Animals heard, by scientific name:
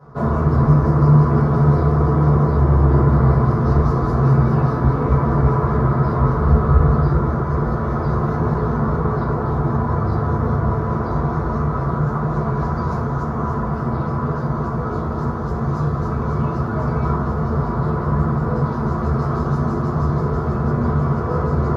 Cryptotympana takasagona